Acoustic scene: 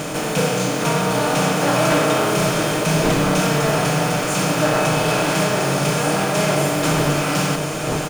crowded indoor